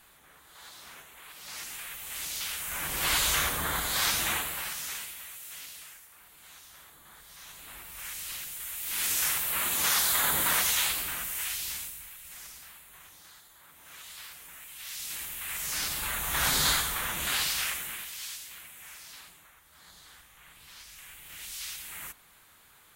Pururupunpun Ambient Sound
An ambient sound.
Ambient, Cinematic, Dance, FX, Psychedelic, Psytrance